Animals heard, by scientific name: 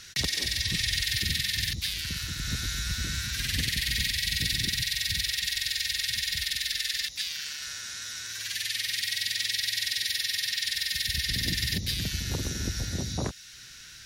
Psaltoda harrisii